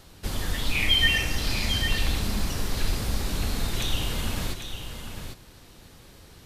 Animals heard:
Chestnut-sided Warbler, Mourning Warbler, Red-eyed Vireo, Wood Thrush